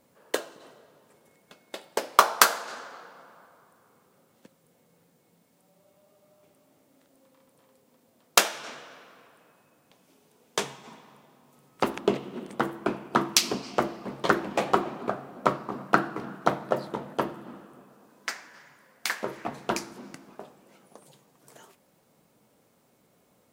echo ljubljana castle
Me and my friends trying the echo in one of the rooms of the Ljubljana Castle in Ljubljana. September 2012.
castle, ljubljana, echo, field-recording, clapping